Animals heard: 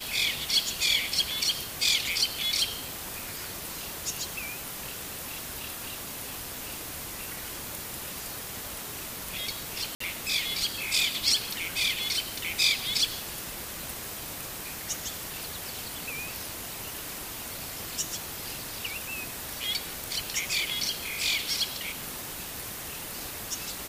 African Gray Flycatcher, Blue-naped Mousebird, Fork-tailed Drongo